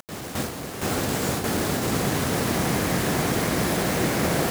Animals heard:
Tufted Titmouse